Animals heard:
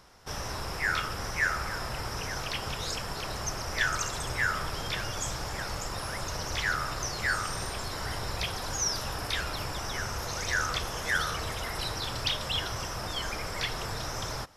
Slate-colored Boubou